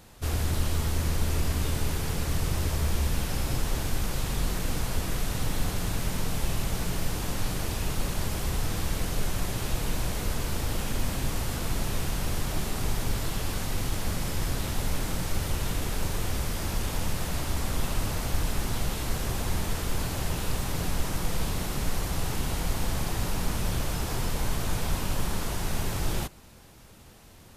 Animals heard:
Red-eyed Vireo